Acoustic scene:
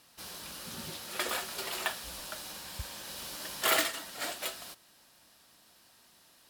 kitchen